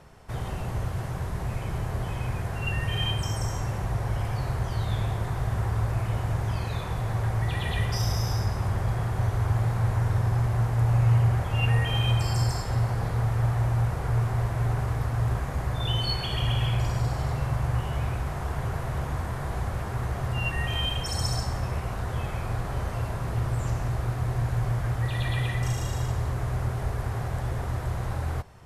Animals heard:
American Robin, Red-winged Blackbird, Wood Thrush